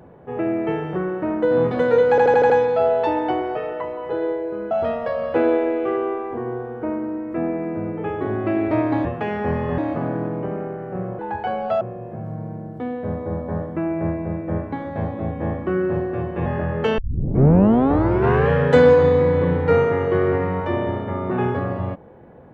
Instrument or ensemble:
solo piano